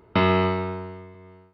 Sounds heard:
piano, keyboard (musical), musical instrument, music